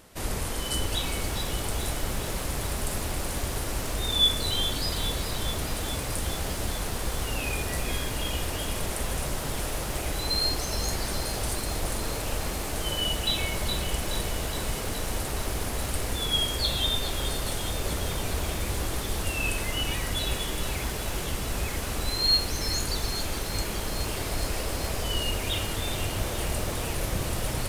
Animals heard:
Black-headed Grosbeak, Hermit Thrush